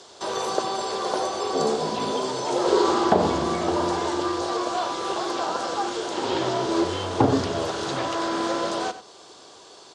a soundbite from a field recording of a maidar (future era buddha) "circumnambulation" (was nor really a circumnambulation but they kind of call it that)-a religious procession held anually on the streets of ulaanbaatar from the biggest active monastery in the country to a second biggest in the city both located on opposite sides of the central part of town. recording from may 2011.
ceremony, field-recording, maidar-circumnambulation, ulaanbaatar